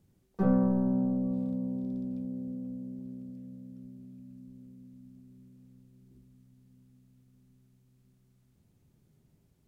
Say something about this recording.
harp chords
Me playing a C chord and F chord